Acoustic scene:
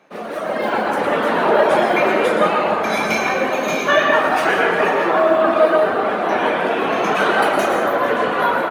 crowded indoor